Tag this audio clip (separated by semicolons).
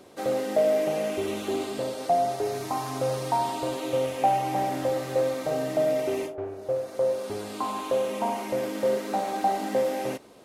Free; Hip; Hop; Melody; Music; Sound